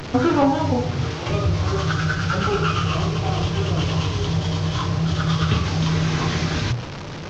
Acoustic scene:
restroom